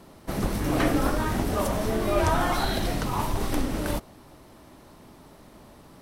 Suzhou Shan Tang Old Town Street
Made on a trip to the Shan Tang Old Town Street in Suzhou.
Chinese, market, Street, Suzhou